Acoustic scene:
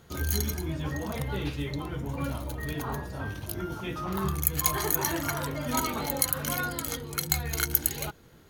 crowded indoor